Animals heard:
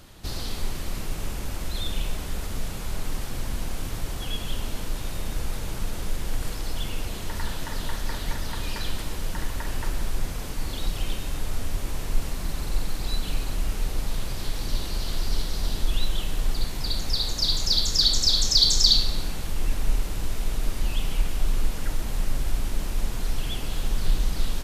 Black-capped Chickadee, Ovenbird, Pine Warbler, Red-eyed Vireo, Yellow-bellied Sapsucker